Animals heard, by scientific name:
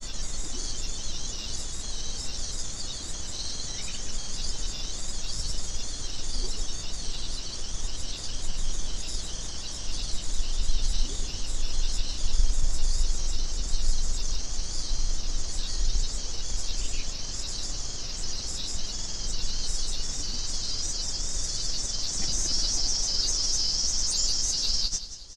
Leptodactylus latrans